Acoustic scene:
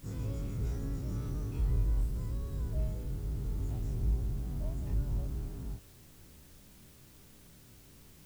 car